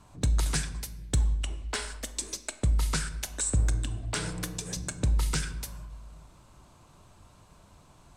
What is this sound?
Tall and Bizzare 100bpm
Minimal beats with voice sample. 8 Bars. Girl meets boy.
Chill, Downbeat, Loop, Minimal, Samples